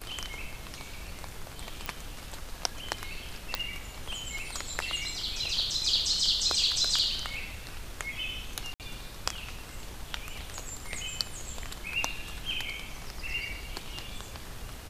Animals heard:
American Robin, Blackburnian Warbler, Ovenbird, Red-eyed Vireo